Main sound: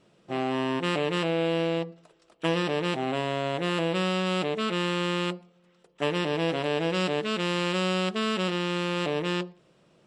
saxophone